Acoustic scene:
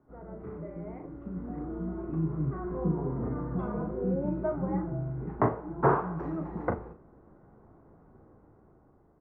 restaurant